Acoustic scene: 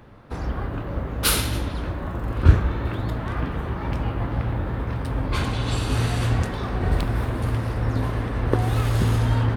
residential area